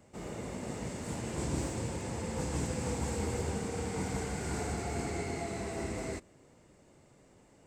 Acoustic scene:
subway station